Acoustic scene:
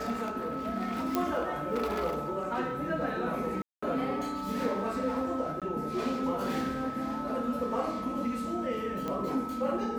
cafe